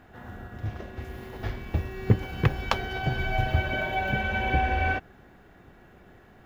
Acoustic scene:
subway station